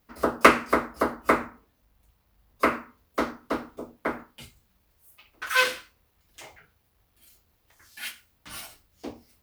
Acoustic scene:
kitchen